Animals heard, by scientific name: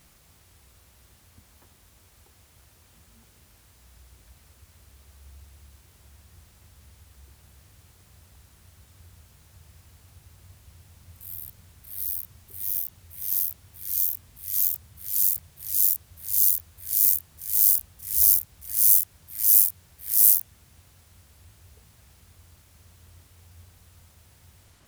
Myrmeleotettix maculatus